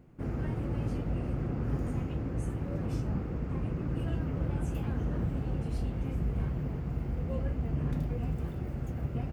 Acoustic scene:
subway